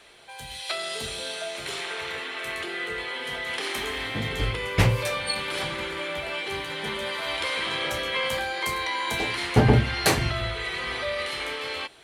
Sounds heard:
door open close, keyboard typing, phone ringing